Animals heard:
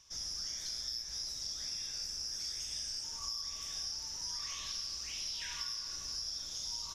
Piratic Flycatcher, Screaming Piha, Starred Wood-Quail